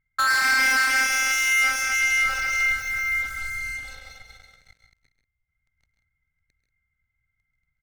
Bright Glockenspiel sound played in a single arpeggio
Glockenspiel, Bells, bright